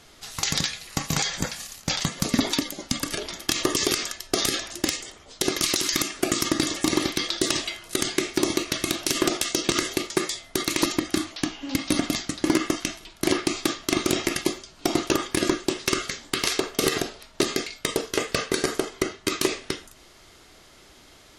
Pop Corn popping in a stainless steel pot.